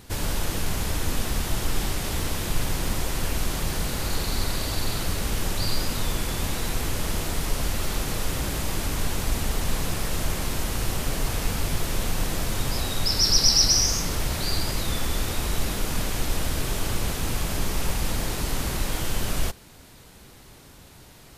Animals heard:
Black-throated Blue Warbler, Eastern Wood pewee, Pine Warbler